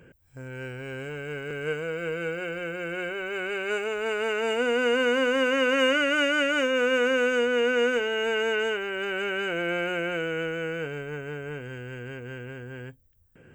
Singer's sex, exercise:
male, scales